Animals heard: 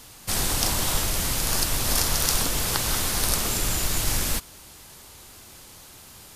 Golden-crowned Kinglet